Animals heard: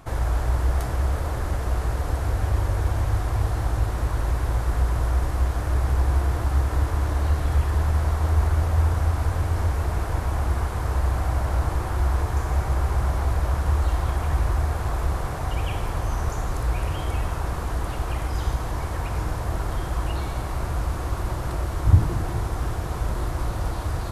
Gray Catbird, Northern Cardinal